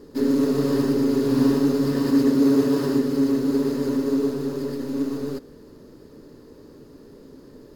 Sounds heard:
insect, wild animals, animal